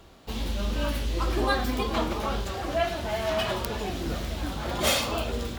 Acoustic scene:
restaurant